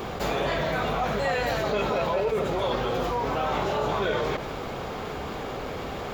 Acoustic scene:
crowded indoor